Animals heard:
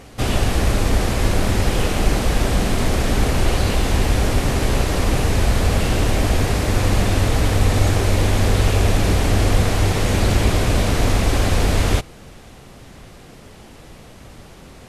Red-eyed Vireo